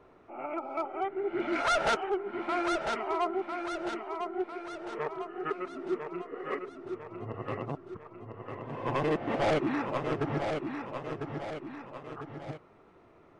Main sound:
crying